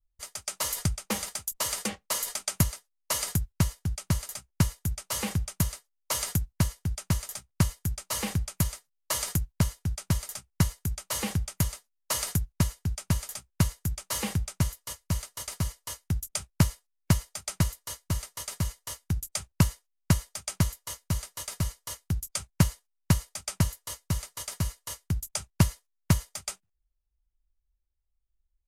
Drums track of Otwo instrumental